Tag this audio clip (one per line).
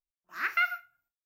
cartoon
halloween
Scary
scream
voice
wow